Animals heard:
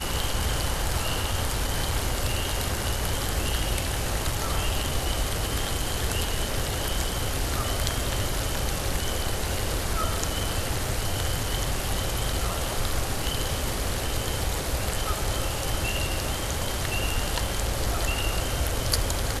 Canada Goose